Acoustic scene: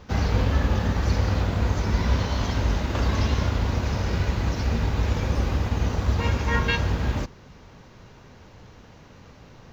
residential area